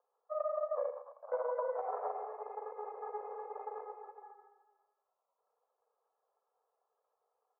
synthchorus AH D# C# B G#
Synthetic Chorus_AH_D#_C#_B_G# Stereo
synthetic, sequence, short, chorus, voices